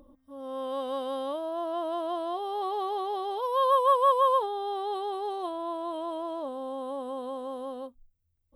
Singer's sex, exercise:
female, arpeggios